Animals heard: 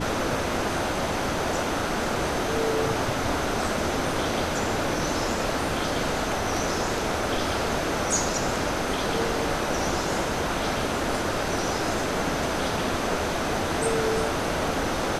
Rufous-capped Warbler